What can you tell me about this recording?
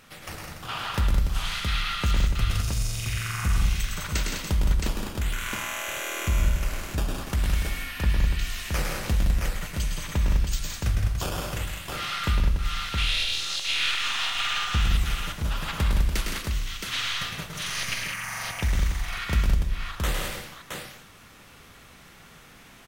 Glitch Drum loop 9d - 8 bars 85 bpm
Loop without tail so you can loop it and cut as much as you want.
percussion-loop, beat, electronic, glitch, drum, loop, drums, drum-loop, groovy, rhythm, percussion